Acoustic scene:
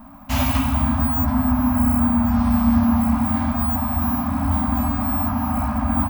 bus